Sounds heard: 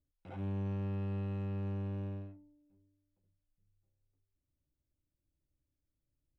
bowed string instrument, musical instrument, music